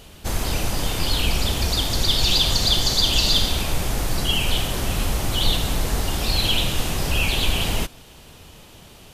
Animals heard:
Indigo Bunting, Ovenbird, Red-eyed Vireo